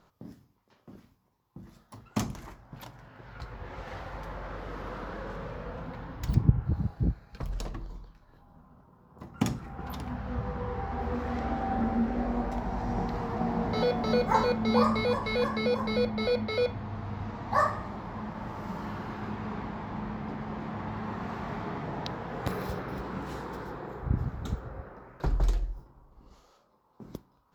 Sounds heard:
bell ringing, door open close, footsteps